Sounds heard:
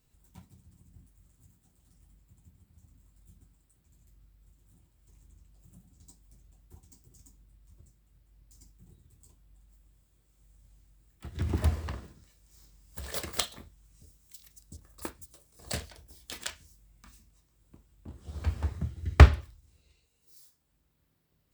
keyboard typing, wardrobe drawer open close